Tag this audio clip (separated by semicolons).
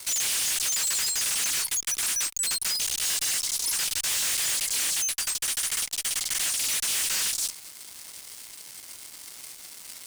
alien; annoying; computer; damage; data; digital; error; experimental; file; futuristic; glitch; laboratory; noise; noise-channel; noise-modulation; processed; random; sci-fi; sound-design